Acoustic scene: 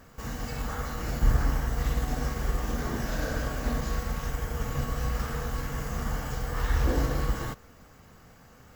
elevator